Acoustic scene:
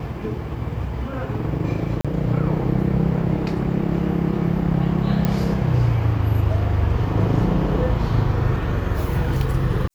residential area